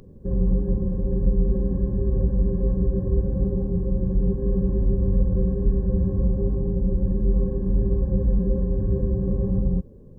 An ambient drone made and perfectly looped in Audacity. I think it would work well in a horror or sci-fi setting. It sounds like it was made with a synthesizer, but I actually made it from a recording of an old rotary telephone (The bit that spins).
Recorded with a Samsung Galaxy J2 Pro phone, edited in Audacity.
Edit:
Re-uploaded due to a slight clipping in the right ear when looped.
Edit 2: